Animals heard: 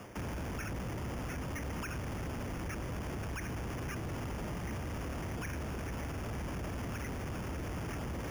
White-crowned Sparrow